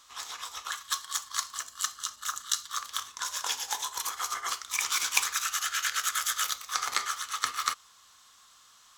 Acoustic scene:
restroom